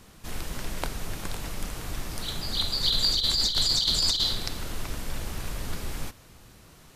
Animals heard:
Ovenbird